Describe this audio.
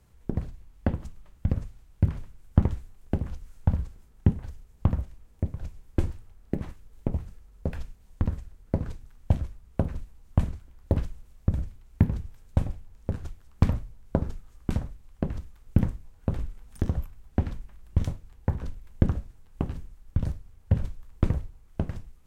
Wood Footsteps
Me walking heavily in a newly constructed shed. It was pretty empty at the time of the recording, so there is a pretty overwhelming reverb which may complement the sound depending on the use case.
I would love to see any body of work that incorporates my sounds.